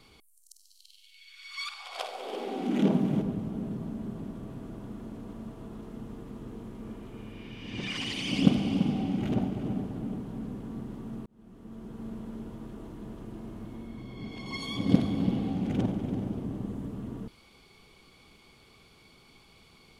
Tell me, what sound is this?
scary wipers
I created this sample by recording my broken windscreen wipers and then edit it in cool edit pro using reverse effect, reverb and time slow down effect.
horror, string, creepy, freaky